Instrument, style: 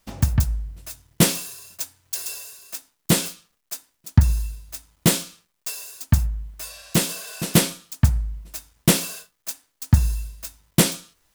drum kit, jazz